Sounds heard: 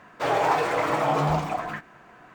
toilet flushing